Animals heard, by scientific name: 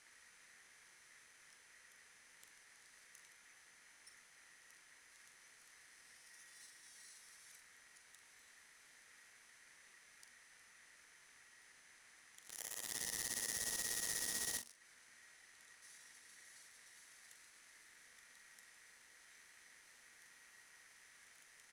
Omocestus antigai